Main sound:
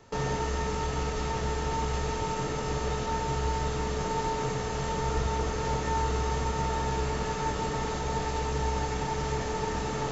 fan